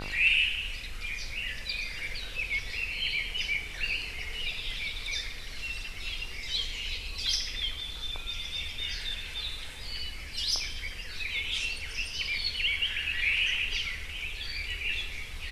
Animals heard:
Apapane, Hawaii Akepa, Omao, Red-billed Leiothrix